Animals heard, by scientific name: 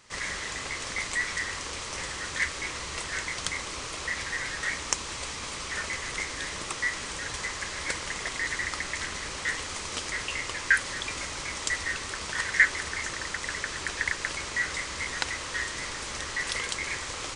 Boana bischoffi, Sphaenorhynchus surdus